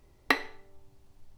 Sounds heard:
bowed string instrument, musical instrument, music